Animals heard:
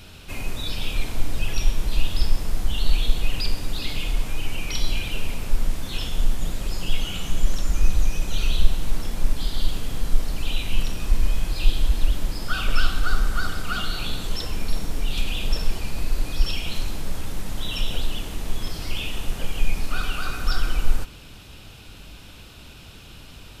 American Crow, American Robin, Black-and-white Warbler, Hairy Woodpecker, Pine Warbler, Red-eyed Vireo, Tufted Titmouse